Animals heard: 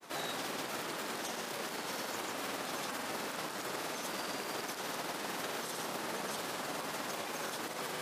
Black-throated Green Warbler, Red Squirrel